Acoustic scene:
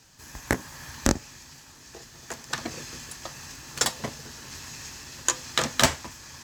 kitchen